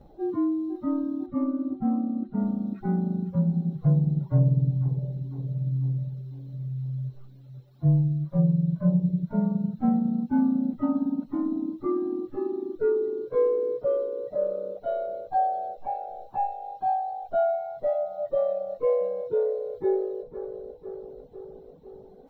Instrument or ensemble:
electric guitar